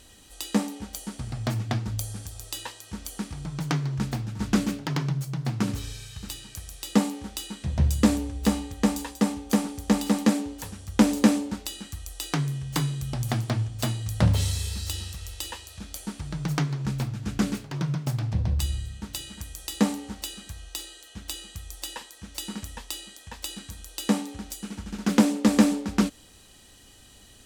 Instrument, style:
drum kit, latin